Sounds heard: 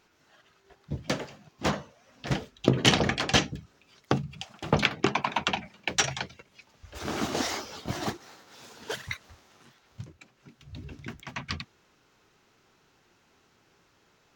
footsteps, wardrobe drawer open close